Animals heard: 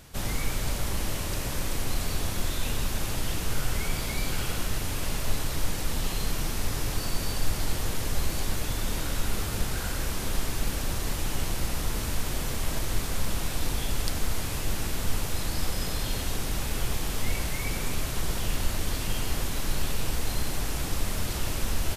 American Crow, Black-throated Green Warbler, Tufted Titmouse